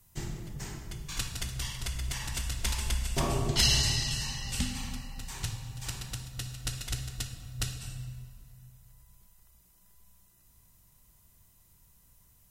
percosis Mixdown
percussion on various drums from around the world
groovy, improvised, percs, percussion, percussive